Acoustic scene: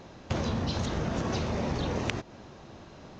park